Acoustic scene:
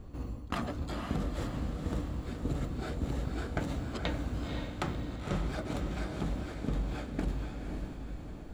kitchen